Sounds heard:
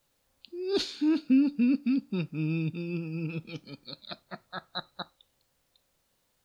laughter, human voice